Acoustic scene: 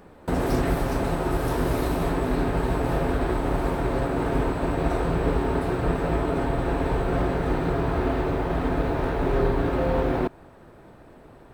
elevator